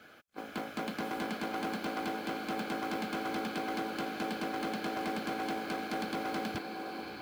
Bassline criada usando LMMS. Gravada usando smartphone Galaxy S7, audio recorder for Android. Bassline de minha autoria. Programa LMMS versão 1.1.3. usando o instrumento Kicker.
electronic, loop, Linux